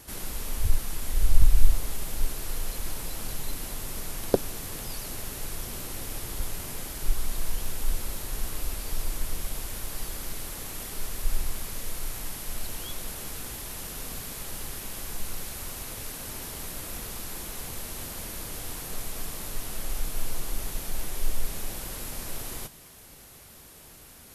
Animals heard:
Hawaii Amakihi, House Finch